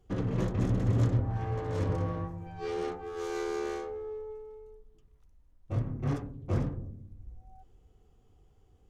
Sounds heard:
squeak